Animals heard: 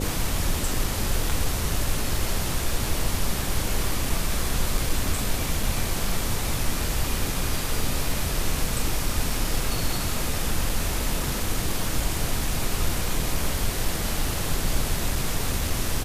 Black-throated Green Warbler